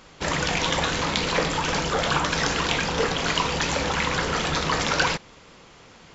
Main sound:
pump